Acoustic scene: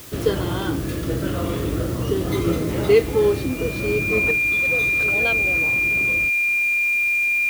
restaurant